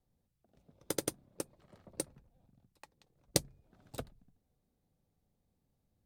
Clip featuring a Mercedes-Benz 190E-16V e-brake (or handbrake) being applied and released. Recorded with a Rode NTG2 about 1" away from the handle. Some handling noise and leather noise from the seat apparent.
e-brake, engine, benz, dyno, vehicle, car, vroom, ebrake, handbrake